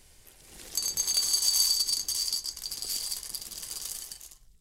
25-basura-cae-caneca
This is a foley of trash falling to the ground it was done with detergent on a bowl, this foley is for a college project.